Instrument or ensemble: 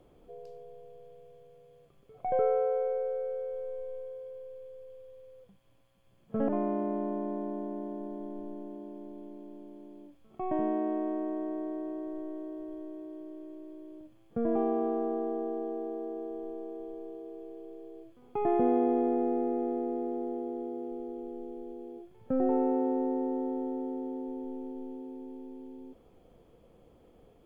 electric guitar